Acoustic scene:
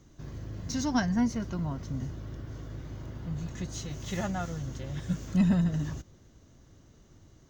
car